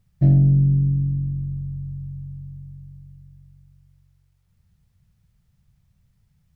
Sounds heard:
bowed string instrument, musical instrument, music